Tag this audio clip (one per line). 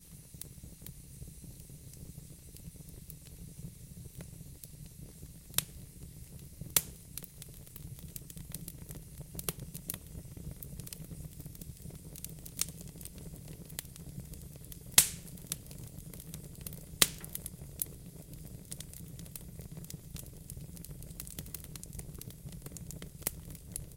fire
crack
fireplace